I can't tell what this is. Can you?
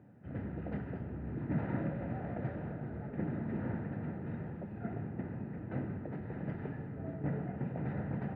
Train at Ford Plant 4
Stereo recordings of a train in the train yard at the Ford Assembly Plant in St. Paul, MN. Recorded with a Sony PCM-D50 with Core Sound binaural mics.
engine, field-recording, industrial, train